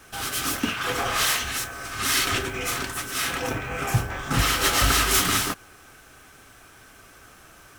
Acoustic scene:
kitchen